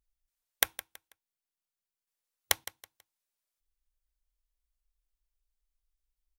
A desk light switch, being switched on and off.